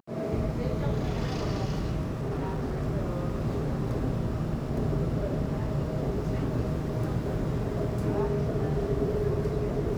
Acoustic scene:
subway